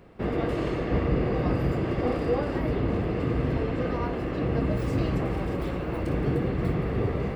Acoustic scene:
subway